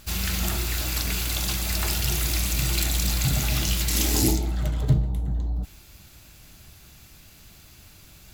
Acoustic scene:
restroom